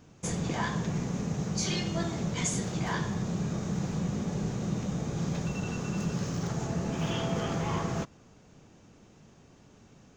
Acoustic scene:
subway